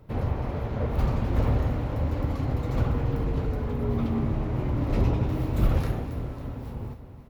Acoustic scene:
bus